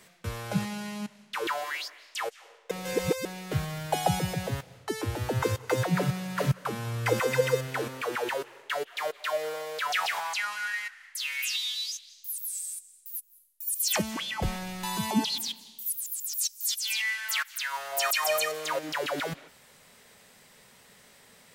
I recorded myself screwing around the Malstrom synth. Extensive filter tweaking is evident.